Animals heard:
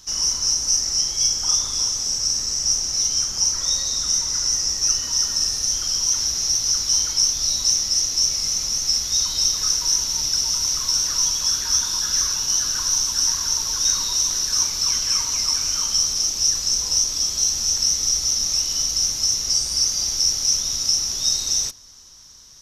Black-faced Antthrush, Bluish-fronted Jacamar, Piratic Flycatcher, Thrush-like Wren, unidentified bird